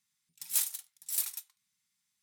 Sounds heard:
cutlery and silverware, domestic sounds and home sounds